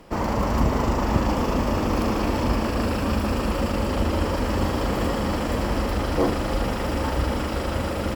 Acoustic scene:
street